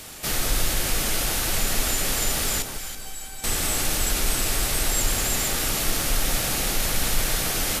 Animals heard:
Golden-crowned Kinglet